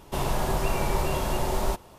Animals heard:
Hermit Thrush, Red-winged Blackbird